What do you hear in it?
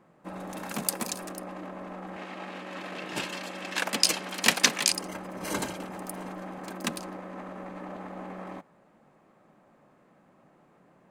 A refrigerator running out of ice while filling a glass cup.